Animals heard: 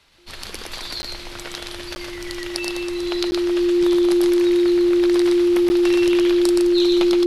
Apapane, Hawaii Akepa